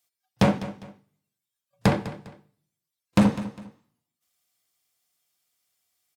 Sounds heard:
cupboard open or close, drawer open or close, domestic sounds and home sounds